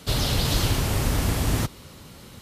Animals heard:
Northern Waterthrush